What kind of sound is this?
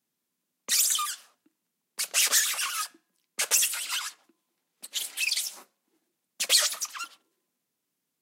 Rubber Skid
Rubbing and sliding a wet shoe on a wet tire to make a rubber squeak/sliding sound. Recorded with a Tascam DR-05.
friction, rubber, shoe, skid, slide, squeak, squeaky, squick, tire, wet